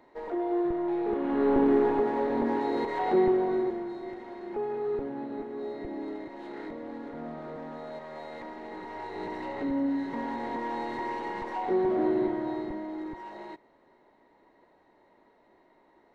Ambient Piano Loop 54 (Ambiance)-(140 BPM)
Ambiance, atmosphere, effect, electronic, Enveloped, hop, Loop, Looping, Modulated, music, Piano, sample, sound, Sound-Design, stab, stabs, Synth, trip